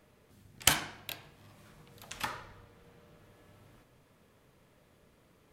DOOR OPEN CLOSE-004
Door Open Close
Close, Door, Open